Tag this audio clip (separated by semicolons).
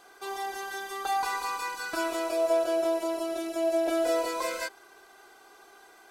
electronica; high; synth; thin